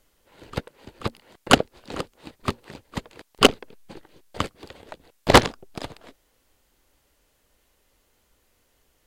Shaking Microphone
I put my awful dynamic microphone in a crisp packet and started shaking the microphone to a beat.
microphone, shaking, awful, rattling, shake, bag, dynamic, motion, shaked, mic